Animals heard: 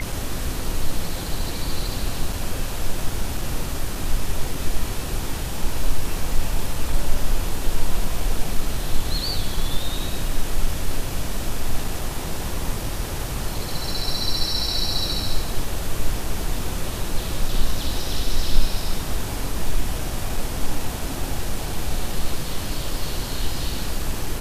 Eastern Wood pewee, Ovenbird, Pine Warbler